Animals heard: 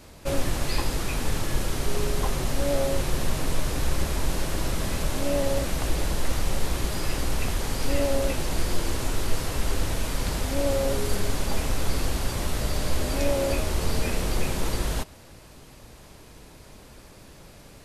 unidentified bird